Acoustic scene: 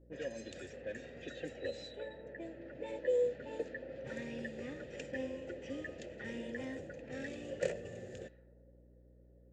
car